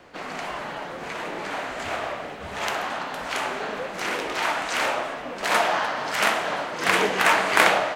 AMBIENCE MANIFESTATION SANT CELONI (FORA LES FORCES D'OCUPACIÓ)
Manifestation in Sant Celoni (Catalonia). People call let the occupation forces leave in Catalan